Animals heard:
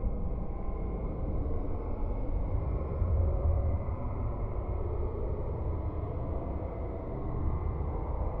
Northern Waterthrush